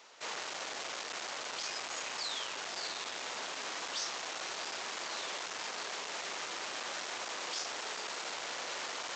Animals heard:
Rufous-collared Sparrow